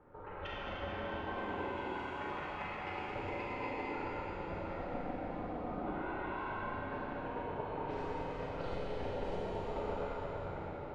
chicken shed 7 files stiched
7 takes from the chicken pen.
Field-Recording, Birds